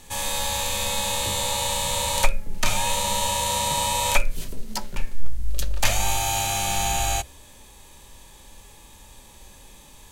motor adjustable bed
positioning bed in the massage studio
electric, house, machine, motor, noises